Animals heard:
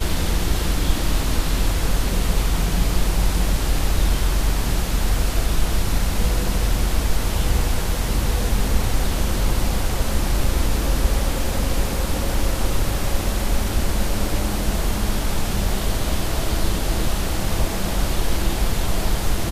Mourning Dove, Ovenbird